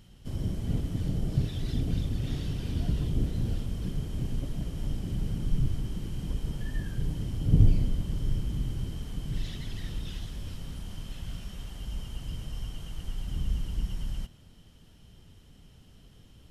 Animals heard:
Long-tailed Manakin, Orange-fronted Parakeet